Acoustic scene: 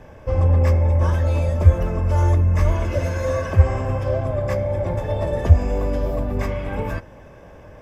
car